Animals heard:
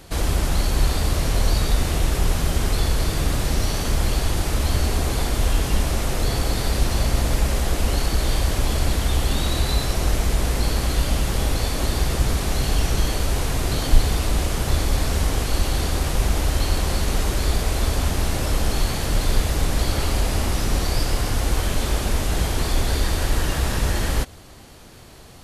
American Goldfinch, Eastern Wood-Pewee